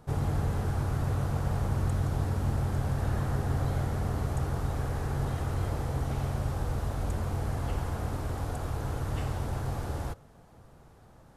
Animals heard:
Common Grackle